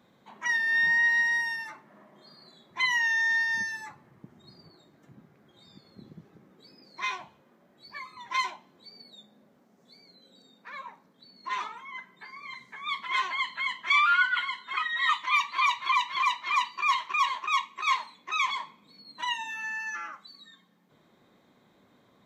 Herring Gull 2
This sound was recorded in Scheveningen, The Netherlands. It is answering to the calls of his mate at our roof top where they nest. The gulls visit us for at least since 2005.
calling, gull, gulls, Herring-gull, yelling